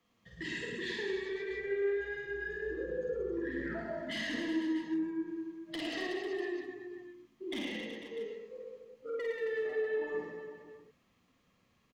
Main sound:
sniff